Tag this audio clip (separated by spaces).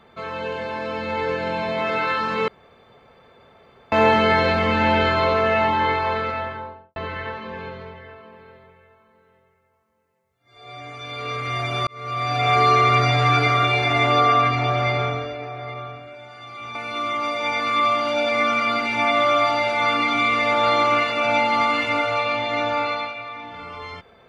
Cinematic Longing Lonley Lost wishfull